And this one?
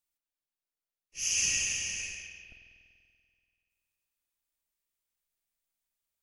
Just a quick "shh" sound. Good for starting something off.